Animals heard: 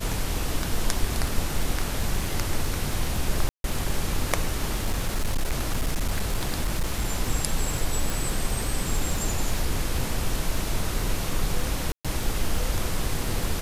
Golden-crowned Kinglet